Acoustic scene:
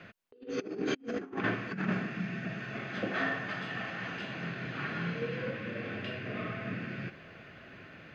elevator